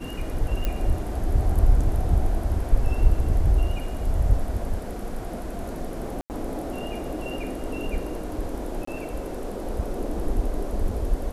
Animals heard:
Tufted Titmouse